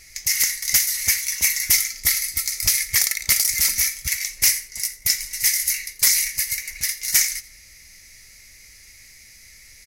Sonicsnaps LBFR Serhat
france, labinquenais